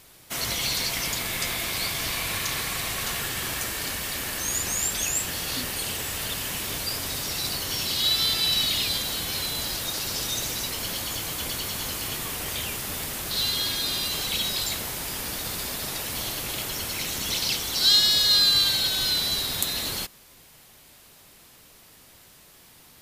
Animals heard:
Red-cheeked Cordonbleu